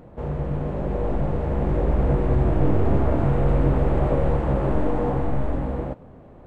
Multi-sampled sound using Ableton Live and Synaptiq effects
Effects, Sample, Texture